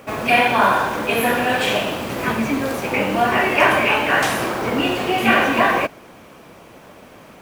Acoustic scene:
subway station